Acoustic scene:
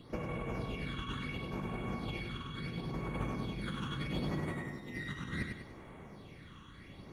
subway station